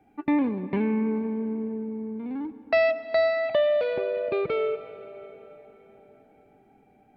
a high e which is low
starting out on the high E then go to the low E, sort of a laid back type of lick, clean tones